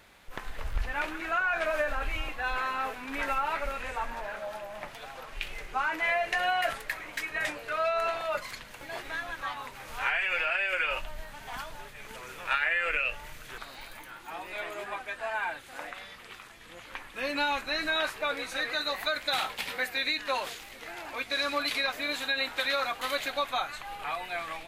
This sound was recorded by an Olympus WS550-M. It's the ambient of the market on Thursday were everything is very cheap.